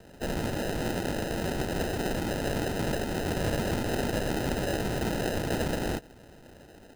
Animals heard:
Rufous-capped Warbler